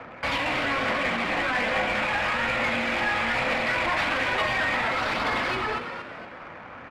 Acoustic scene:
cafe